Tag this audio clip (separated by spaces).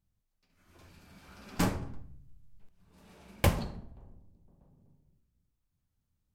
closing door metal shut slam slamming